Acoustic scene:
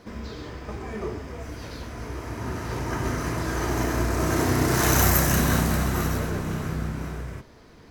residential area